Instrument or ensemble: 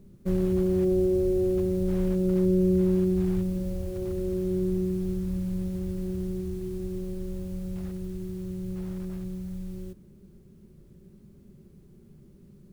grand piano